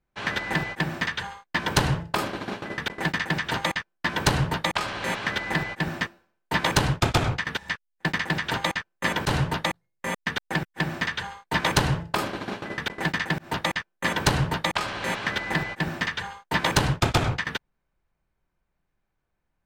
I recorded my printer with my iPhone and the Mikey from Blue Microphones. Then I edited, gated and processed the hell out of it.
120bpm, iphone, loop, mechanical, mikey, printer, rhythm, tenfour